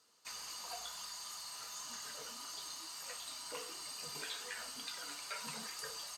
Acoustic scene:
restroom